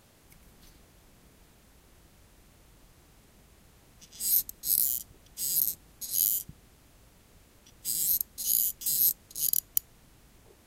Office staple remover raw sample (zoom h2n)
Sound produced by common office staple remover captured raw with Zoom H2n.
mechanical, pivot, spring, staple, staple-remover